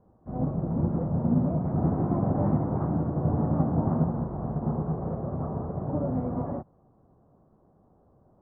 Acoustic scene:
bus